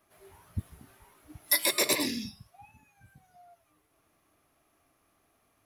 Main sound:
throat clearing